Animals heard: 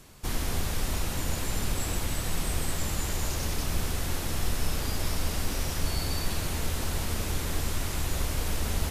Black-throated Green Warbler, Golden-crowned Kinglet